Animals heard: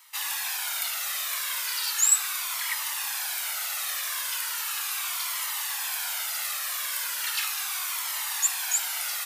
Red-cheeked Cordonbleu